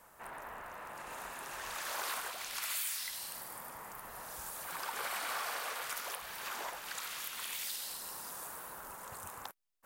Lake Superior Waves
This recording is of wave ripples hitting the sand on Lake Superior.
This was recorded with a Zoom Hrn Pro Handy Recorder. It was edited in Cubase Le 10 focusing on compression and normalization. The mic used was the built-in mic configuration on the unit positioned on a mini tripod 8 inches above the sand.
field-recording, lake